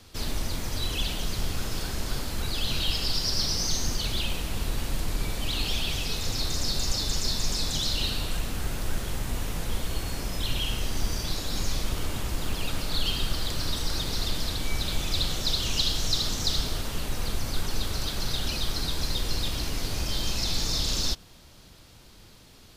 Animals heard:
American Crow, Black-throated Blue Warbler, Chestnut-sided Warbler, Hermit Thrush, Ovenbird, Red-eyed Vireo